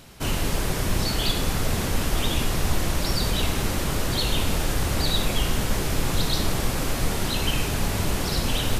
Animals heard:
Red-eyed Vireo